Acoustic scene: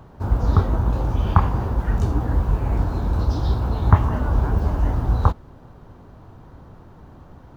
park